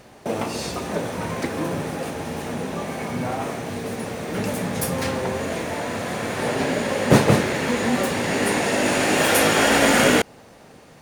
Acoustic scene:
cafe